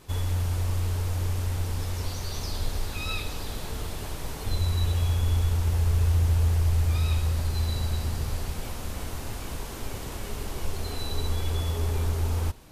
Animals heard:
Black-capped Chickadee, Blue Jay, Chestnut-sided Warbler